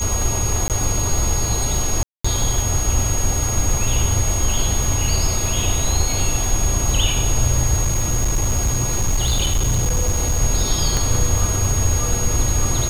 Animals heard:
Eastern Wood pewee, Ovenbird, Red-eyed Vireo, Scarlet Tanager